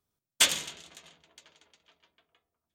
throwing pebbles onto metal10
Contact mic on a large metal storage box. Dropping handfuls of pebbles onto the box.
stones, pebble, pebbles, percussive, metal, impact, stone, percussion, tapping, rubble, clack, contact-mic, gravel, piezo, tap, clacking, rocks, metallic